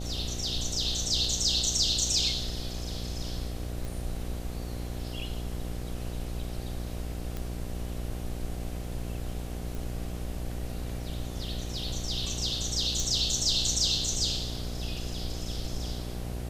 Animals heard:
Eastern Wood pewee, Ovenbird, Red-eyed Vireo